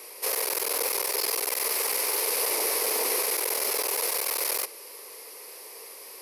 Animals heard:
Hawaii Amakihi